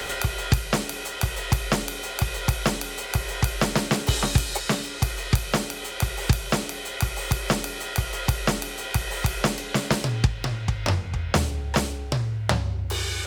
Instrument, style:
drum kit, jazz